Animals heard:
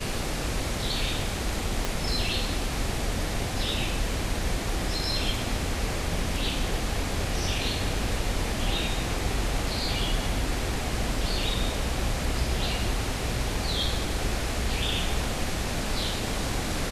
Red-eyed Vireo